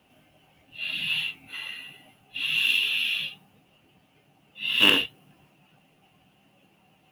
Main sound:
sniff